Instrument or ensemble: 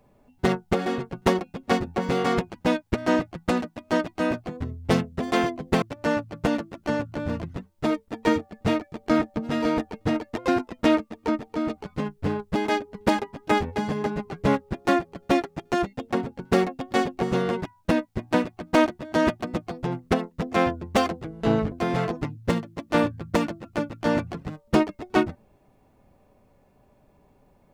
acoustic guitar